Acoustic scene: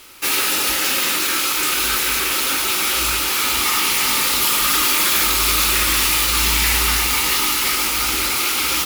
restroom